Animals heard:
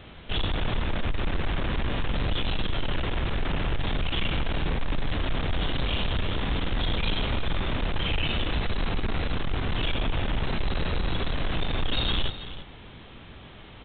Eastern Wood pewee, Red-eyed Vireo, Winter Wren